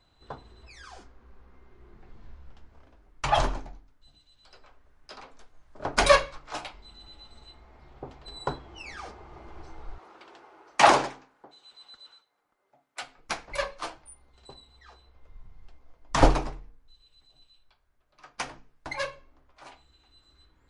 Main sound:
alarm